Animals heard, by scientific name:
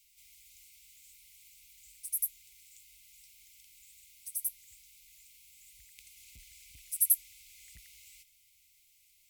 Pholidoptera fallax